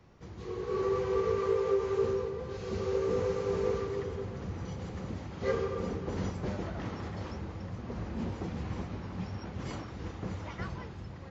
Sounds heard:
male speech and man speaking, rattle, chatter, train, speech, human voice, rail transport, vehicle, human group actions